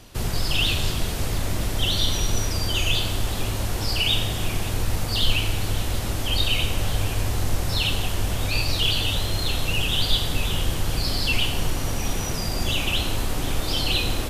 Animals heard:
Black-throated Green Warbler, Eastern Wood pewee, Red-eyed Vireo, Scarlet Tanager